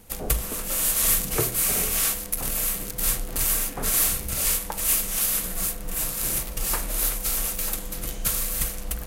Sounds from objects that are beloved to the participant pupils at the Escola Basica of Gualtar, Portugal. The source of the sounds has to be guessed.